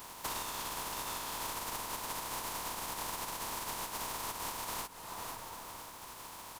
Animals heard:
American Crow, Blue Jay